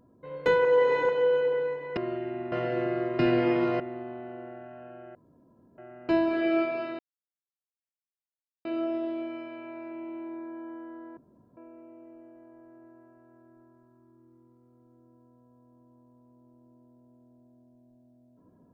quarter cine
These harps and piano are apart of the other epic music made within logic
cinematic, film, harp, movie, orchestral, piano, repetition, slow, strings